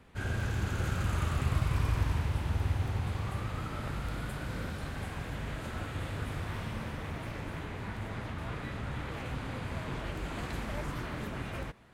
yonge street 01
Walking North on Yonge Street in Toronto. This is a popular shopping area and despite being late at night it was rather busy. At about 4:40 I walk by some street performers playing drums.Recorded with Sound Professional in-ear binaural mics into Zoom H4.
people, city, outside, traffic, toronto, crowd, phonography, field-recording, binaural, street, noise, canada